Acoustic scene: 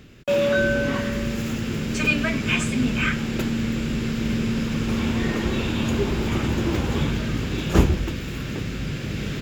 subway